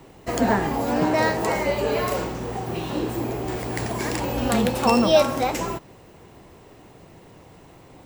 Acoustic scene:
cafe